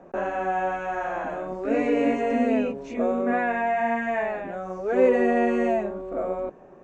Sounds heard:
human voice